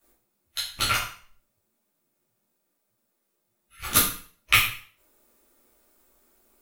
Small Padlock opening closing
A small padlock being opened and closed. This is one of multiple similar sounds in the same sound pack.
close, closing, door, fence, gate, key, keying, keys, lock, locked, locking, open, opening, padlock, shut, unlock, unlocking